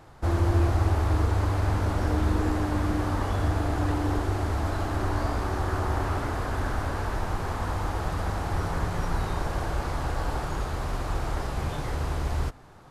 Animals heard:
Gray Catbird